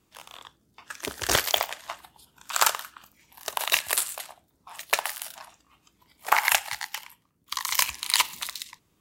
Wet Crunching 3
Wet crunching sounds of a bell pepper. Could be used for a zombie eating brains, or maybe some fast growing vines in a cave. Or perhaps stepping on some wet earth. Slightly echo room. Endless opportunities.
Recorded on a Blue Yeti Microphone. Background noise removal.
apple, bell, bite, chew, crunch, eat, grow, interior, munch, pepper, vines, wet, zombie